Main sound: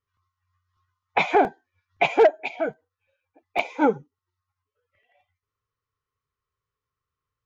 cough